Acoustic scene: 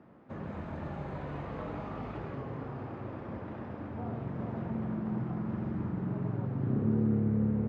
street